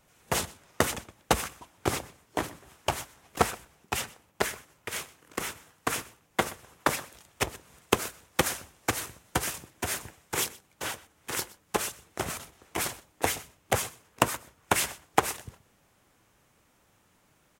Beating Carpet Rug Cleaning Hard Pack
Beat, field-recording, Fabric, Carpet, tempo, Hard, Beating, Clothes, Desert, Pack, Cotton, Sample, Fast, Indoors, Washing, Dust, Hot, Drum, Drying, Rug, Cleaning, Kitchen, Dry, Garden